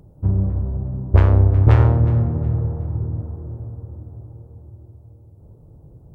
drum and bass synth loop dnb 170 BPM key C